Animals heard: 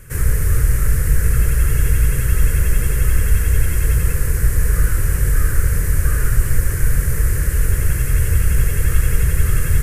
American Crow, Red-breasted Nuthatch